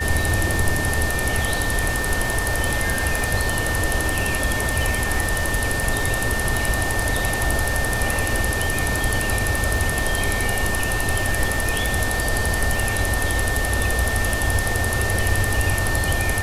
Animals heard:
American Robin, Wood Thrush